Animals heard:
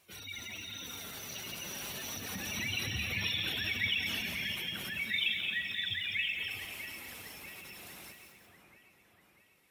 White-browed Robin-Chat